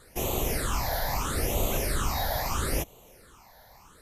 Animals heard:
American Robin, Hermit Thrush